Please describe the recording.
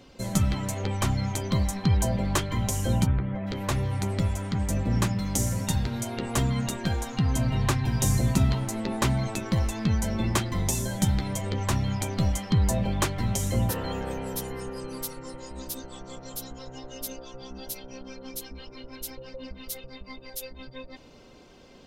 Always sunshine
A funny, positive loop.